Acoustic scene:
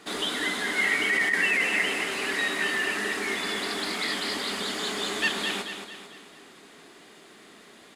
park